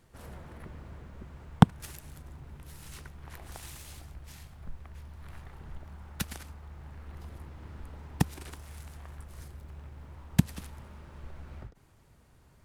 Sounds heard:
ocean, water